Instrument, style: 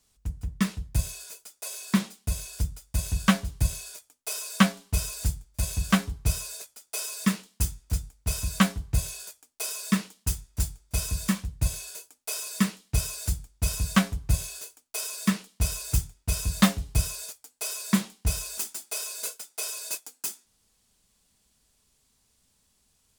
drum kit, hiphop